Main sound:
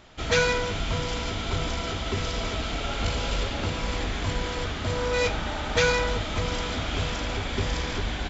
slide rail